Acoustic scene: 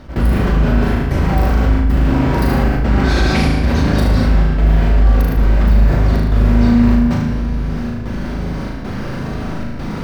street